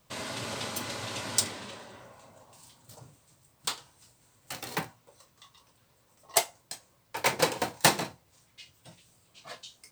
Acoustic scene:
kitchen